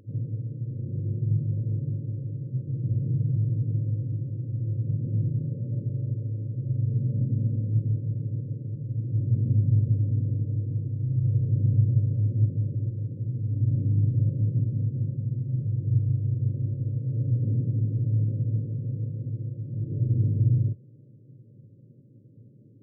ship interior
A soundscape for a large, thrumming ship, perhaps adrift in deep space... Made from a recording of my cat purring, with lots of reverb added and a pitch-shift.
ship, space, spaceship, sci-fi, atmospheres, SciFi